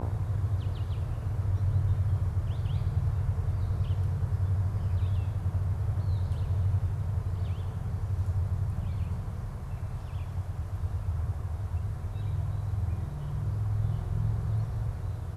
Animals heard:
Red-eyed Vireo, unidentified bird